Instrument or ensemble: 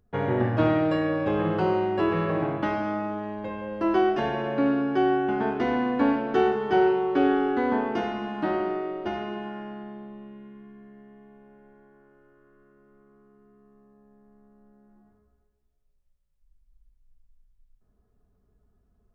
solo piano